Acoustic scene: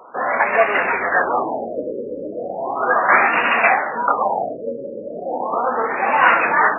restaurant